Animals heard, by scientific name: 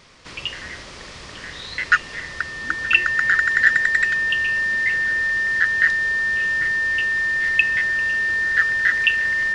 Boana bischoffi, Dendropsophus minutus, Leptodactylus latrans, Sphaenorhynchus surdus